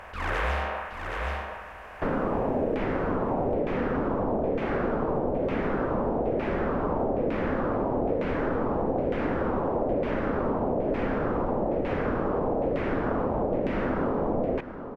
Teleport Morphy
Teleport with a morphy feel into warp zones. All of these were created from scratch and layered using various tools inside Pro Tools as well as old keyboards - also Ableton and Surge